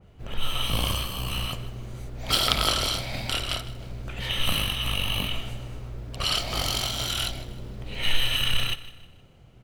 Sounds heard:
breathing, respiratory sounds